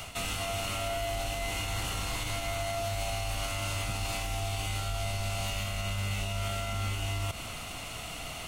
20061030.parking.door.bin
mechanism of a garage door in operation / puerta de garage abriendose